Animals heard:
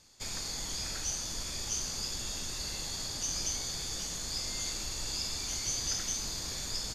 Hauxwell's Thrush, unidentified bird